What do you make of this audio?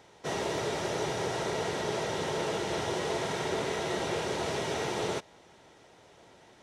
Scary Machine Startup
The roar of a industrial rooftop ventilator coming to life (starts at 00:10). It is a large and scary whirring, mechanical, grinding sound.
Used in Episode 10, "Decoherence" of the Genius-podcast audio drama, and used to be the sound of the Thames Flood Gate being deployed.
scary, factory, IGNITION, air-conditioner, start, machinery, machine, large, outdoor, motor, industrial, ventilator, mechanical, engine, grinding, noise